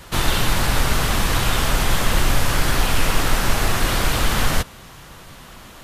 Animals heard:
Red-eyed Vireo